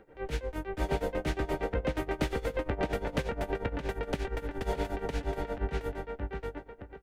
Axon 02 - Techno track loop
Synths : Ableton live,Silenth1,Kontakt,BIGROOMKIXSYNTH V1-1,bizunevst,shuniji.